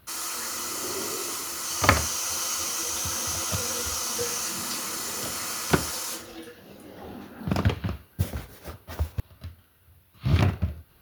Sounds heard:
running water, wardrobe drawer open close